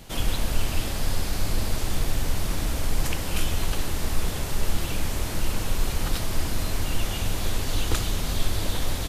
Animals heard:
Black-capped Chickadee, Ovenbird, Pine Warbler, Red-eyed Vireo